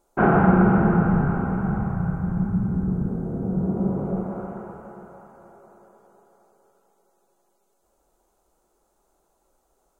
Eerie Moment
Ambient eerie cinematic short sound effect for video editing, game, film, trailer, and commercial business use.
airy, ambient, atmospheric, bumper, cinematic, creepy, dark, deep, eerie, evil, fear, halloween, haunted, horror, intro, low, outro, riser, scary, sinister, sound, spooky, sting, suspense, synth